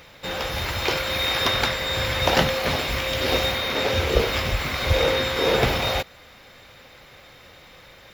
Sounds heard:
vacuum cleaner